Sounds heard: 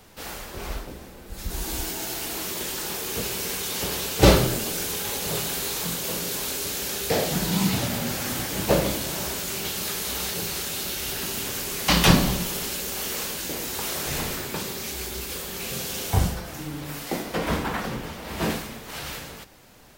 door open close, footsteps, running water